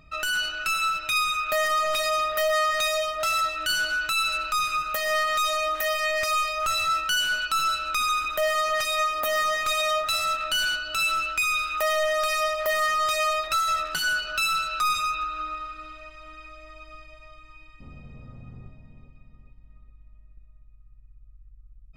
I made this track with lmms. Its a little horror and scary. Just listen and decide if you like it or not... You dont have to credit. Write in the comments for what you used it!